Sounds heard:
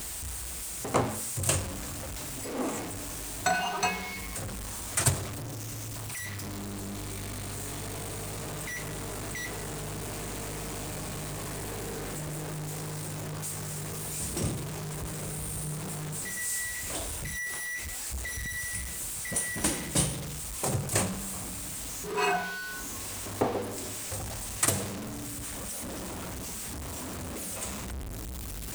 cutlery dishes, footsteps, microwave, wardrobe drawer open close